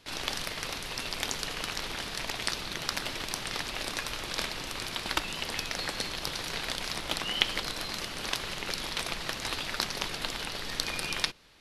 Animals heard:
Iiwi